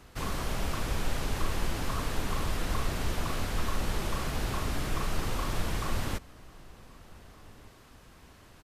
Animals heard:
Eastern Chipmunk